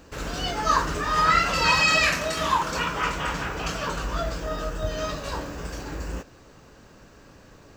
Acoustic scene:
residential area